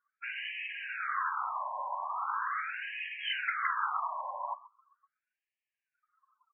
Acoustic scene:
park